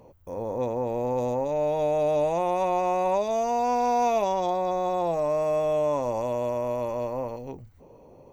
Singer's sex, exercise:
male, arpeggios